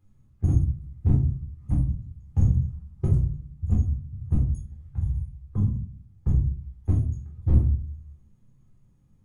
Godwalking [MEDIUM]
Atmosphere, Halloween, Horror, Scary, Terror